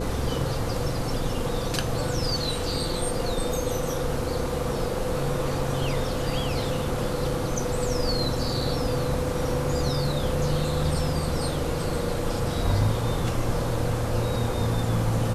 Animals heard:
Rufous-collared Sparrow